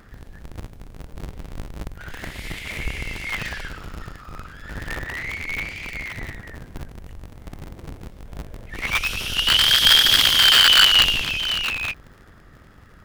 Viento silbido 1
Sound generated by the appearance of the air in outdoor. Sluggish intensity level.